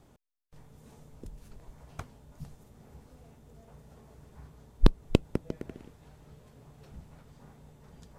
ball drop
droped a foam ball and there you have it sfx just like that plez enjoy.
ball, drop, foam